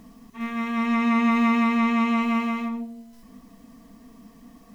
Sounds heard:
bowed string instrument, musical instrument, music